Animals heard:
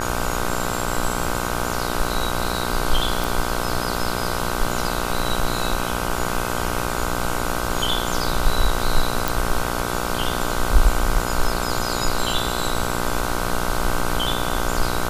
Golden-crowned Kinglet, Mountain Chickadee, Red-breasted Nuthatch, Western Tanager, Yellow-rumped Warbler